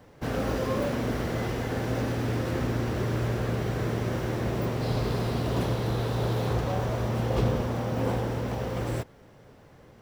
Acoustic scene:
subway station